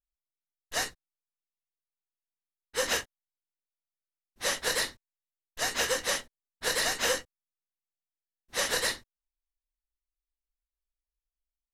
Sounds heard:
breathing, respiratory sounds